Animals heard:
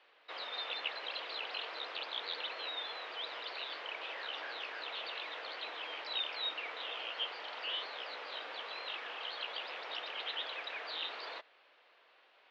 Eurasian Skylark